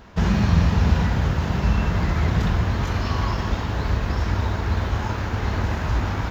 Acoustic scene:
residential area